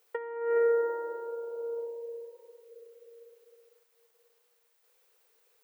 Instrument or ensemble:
folk harp